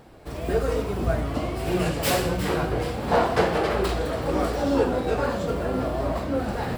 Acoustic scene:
crowded indoor